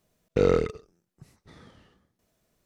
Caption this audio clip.
Man's belch with blow out. Close mic. Studio
belch, disgusting, Human